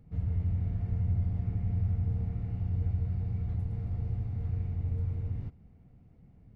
Inside diesel train start and cruise
Fieldrecording inside a dutch diesel train from start til cruise.
Sounds of railway and diesel engine.
Diesel, field-recording, Railway, Train